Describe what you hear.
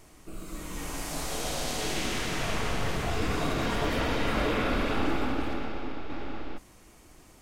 Space Attack2
Heavily processed VST synth sounds using various filters, delays, chorus, flangers and reverb.
Phaser, Spaceship, Outer, Space, Hyperdrive, Warp